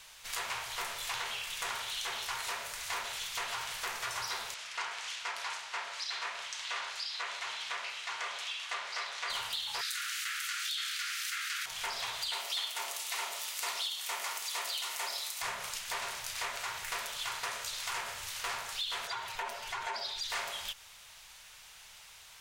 20070406.rain.stable
Raindrops fall on a metal plate at the entrance of Bernabe House (Carcabuey, S Spain) stable, while outside rains heavily. You can also hear chirps and wing fluttering from Common Sparrow and a couple of Swallows that were at their nest. Sennheiser ME66+MKH30 into Shure FP24, into iRiver H320. Decoded to MS stereo with Voxengo free VST plugin.
chirp, field-recording, south-spain, sparrow, spring